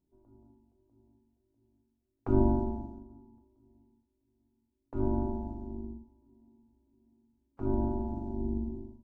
pad 005 deepspace hammered acoustics shorts
deep pad sounds based on mallet sounds, physical modelling